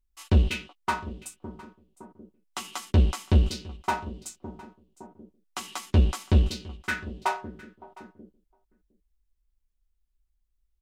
electro drum (80bpm)
an drum kick with a little distortion and high hat.made in ableton.
electro, drum